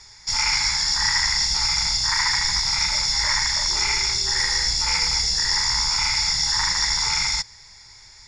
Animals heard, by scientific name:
Boana albopunctata, Boana lundii